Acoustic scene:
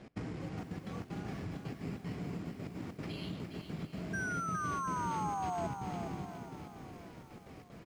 subway